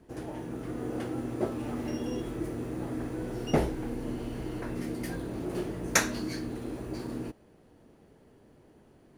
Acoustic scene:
cafe